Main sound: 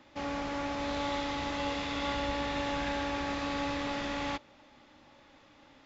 fan